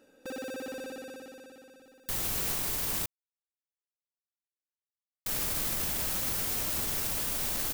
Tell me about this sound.
A SID arpeggiated lead. Sounds like the 0CC effect in most tracker software. Programmed using GoatTracker, rendered using SIDPLAY2.
thanks for listening to this sound, number 201646
arpeggio, c-64, c64, chip, chiptune, demo, keygen, lead, sid, square, synth, vgm, video-game